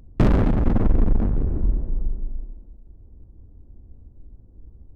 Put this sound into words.
Explosions created using Adobe Audition
big, explosion, noise